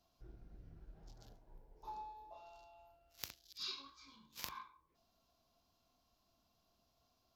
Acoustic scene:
elevator